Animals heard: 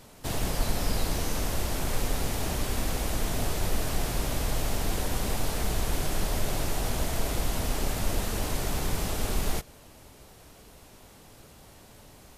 Black-throated Blue Warbler